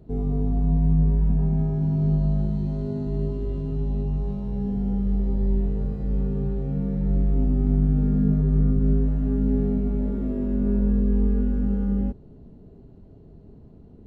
Time-Stretched Rubbed Metal
The origin of this sound was a recording I made with a Zoom H2 of a metal shower grate resonating from being rubbed by my finger. I made a sample which I then recorded live in Apple's Logic using a keyboard controller and finally processed and time-stretched in BIAS Peak.
processed, metallic, soundscape, synthesized, time-stretched, resonant, abstract